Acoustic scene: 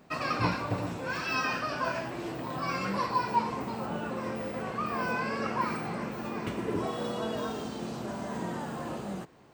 cafe